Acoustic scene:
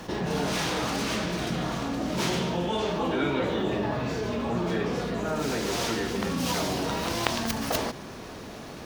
crowded indoor